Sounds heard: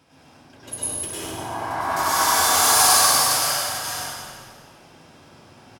sliding door, door, domestic sounds and home sounds